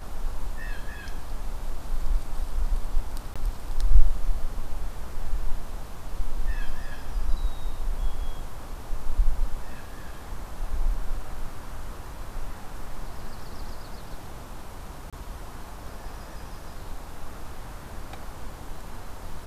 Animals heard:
Black-capped Chickadee, Blue Jay, Yellow-rumped Warbler